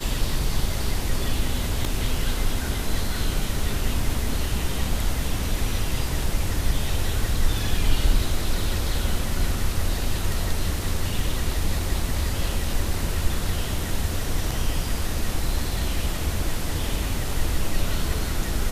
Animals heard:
Black-capped Chickadee, Blue Jay, Brown Creeper, Ovenbird, Unknown